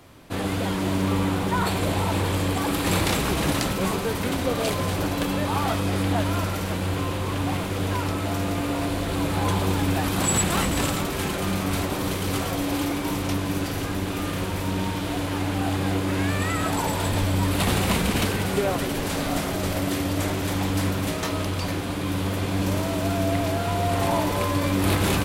Field recording of a chairlift system in a ski resort in the french Alps. The recording was made under one of the towers. mechanical friction noise, cars passing, distant talking, occasional kids shouting, musical background at some point.Recorded with a zoom H2 in X/Y stereo mode.